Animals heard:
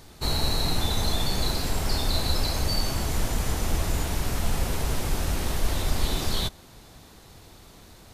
Ovenbird, Winter Wren